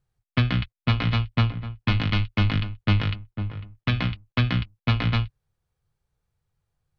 bass f e dd 120bpm delay-03
bass, club, compressed, dance, distorted, dub-step, effect, electro, electronic, fx, house, loop, rave, synth, techno, trance